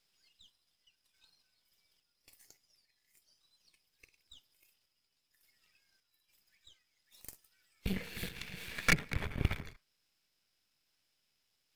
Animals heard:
Scarlet-chested Sunbird